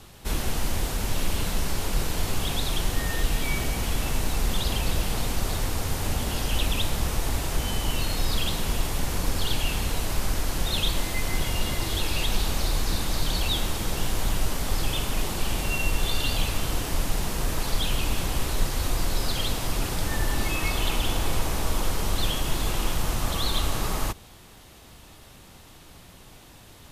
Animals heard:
Hermit Thrush, Ovenbird, Red-eyed Vireo